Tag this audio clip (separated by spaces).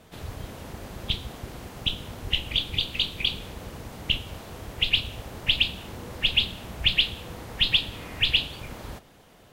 mockingbird recording field